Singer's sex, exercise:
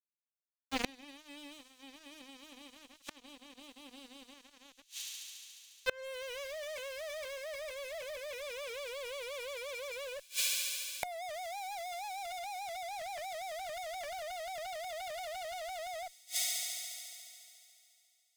female, long tones